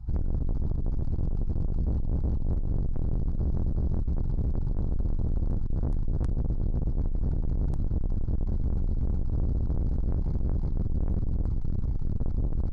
This recording, is the sound of a thermo tech mk II oil fueled waterheater, heating up water.
Recorded with a TSM PR1 portable digital recorder, with external stereo microphones. Edited in Audacity.
waterheater, water, shell, oilfueled, heat